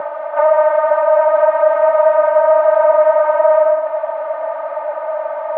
Trumpet - Dsharp4
Part of the Good-sounds dataset of monophonic instrumental sounds.
instrument::trumpet
note::Dsharp
octave::4
midi note::51
good-sounds-id::2832
Dsharp4, neumann-U87, single-note, trumpet, multisample, good-sounds